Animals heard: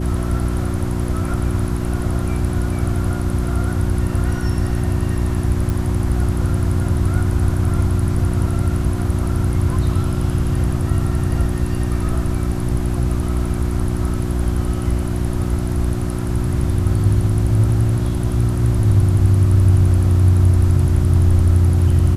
Canada Goose